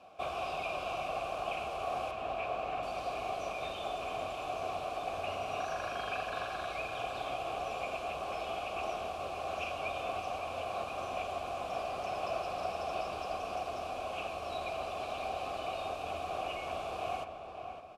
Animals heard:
Eastern Kingbird, Gray Catbird, unidentified bird